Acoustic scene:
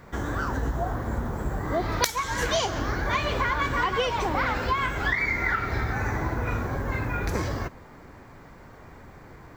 park